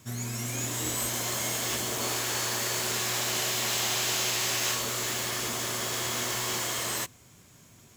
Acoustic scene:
restroom